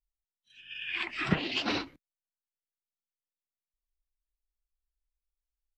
Good day.
Recorded with webcam - street sound, reversed.
Support project using